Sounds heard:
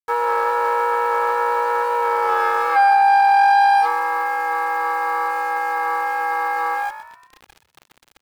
wind instrument and woodwind instrument, musical instrument, music